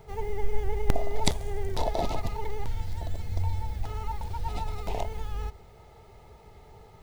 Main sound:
mosquito